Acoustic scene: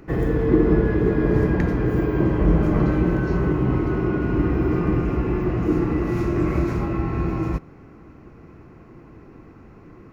subway